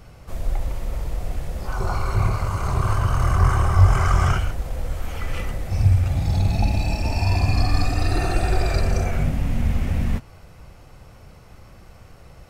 Growl + Cough
Suspense, Orchestral, Thriller
Orchestral, Thriller, Suspense